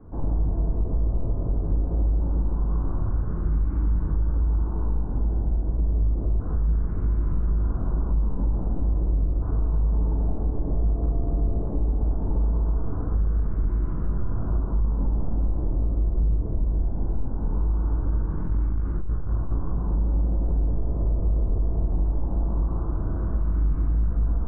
Spaceship hover engine rumble/drone thingy. I can't honestly think of a better description of it. Could also perhaps be used for, say, some sort of alien machinery running or something. It's up to you how to use it.
Made entirely in Audacity.